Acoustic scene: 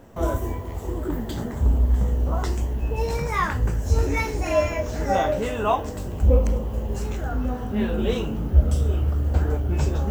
park